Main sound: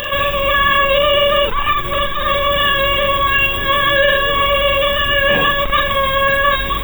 mosquito